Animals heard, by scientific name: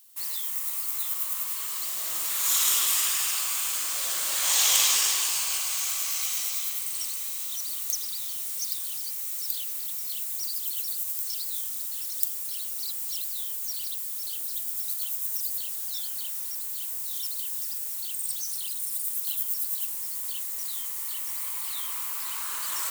Metaplastes ornatus